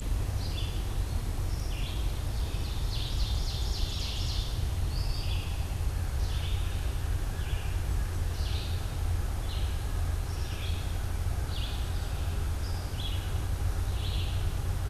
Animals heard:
Ovenbird, Red-eyed Vireo